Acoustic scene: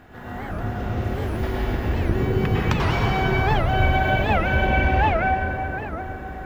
subway station